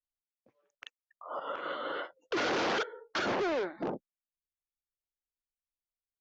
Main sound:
cough